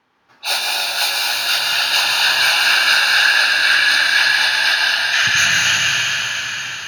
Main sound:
sniff